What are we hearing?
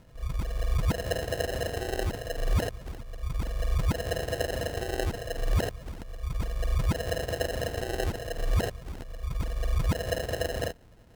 One in a small series of odd sounds created with some glitch effects and delays and filters. Once upon a time these were the sounds of a Rhodes but sadly those tones didn't make it. Some have some rhythmic elements and all should loop seamlessly.
experiment, noise